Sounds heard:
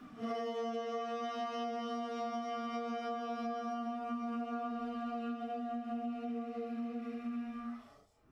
wind instrument and woodwind instrument, musical instrument, music